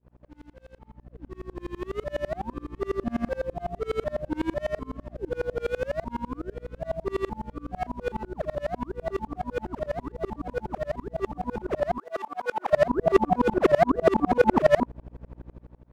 midian gates
i created this sample on my old keyboard.
peace, wierd, lcd